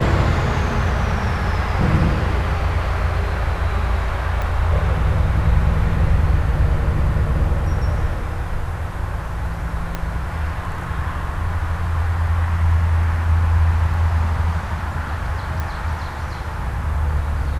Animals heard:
Ovenbird